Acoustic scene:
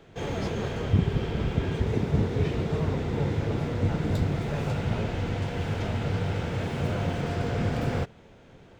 subway